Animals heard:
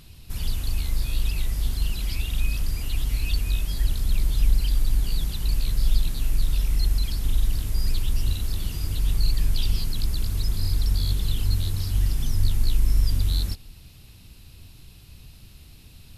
Eurasian Skylark